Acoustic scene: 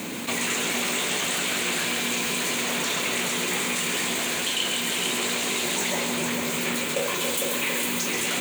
restroom